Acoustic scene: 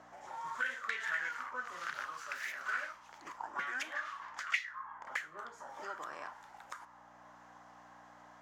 crowded indoor